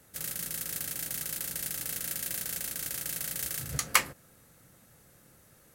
Switch on Water-heater
Switching on a water heather.
appliance, burner, click, clicks, heater, Home, ignite, machine, switch, water